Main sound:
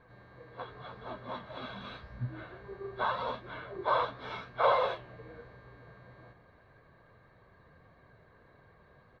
sniff